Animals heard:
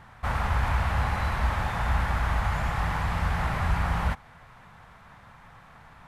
Black-capped Chickadee